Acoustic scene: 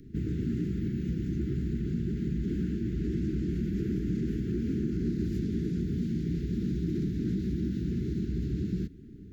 subway